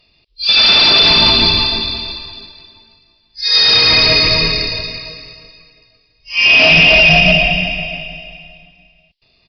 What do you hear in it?
Healing Spell
heal, skill, magic, healing, priest, healer, magical, game-sound, paladin, rpg, spell